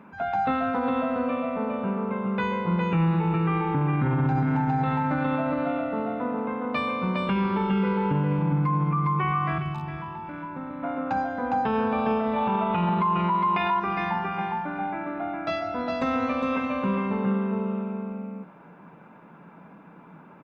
another piano snippet like a day dream
piano, melody